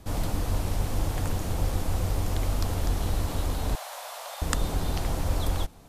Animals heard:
Black-capped Chickadee, Ovenbird